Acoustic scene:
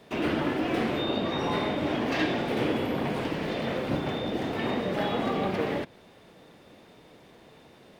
subway station